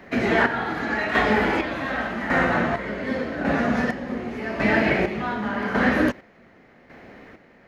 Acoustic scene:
crowded indoor